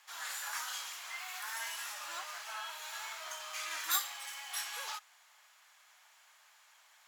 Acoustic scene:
restaurant